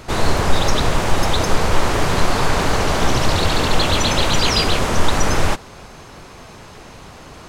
Wind in the larch tree
Some wind in a Larch tree plus some birdsong and at the beginning some distant voices. All that recorded in a garden near Ovtrup / Denmark. AT3031 microphones with windjammers, R-09HR recorder and FP-24 preamp.